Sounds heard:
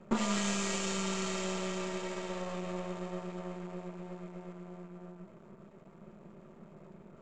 gong, percussion, musical instrument, music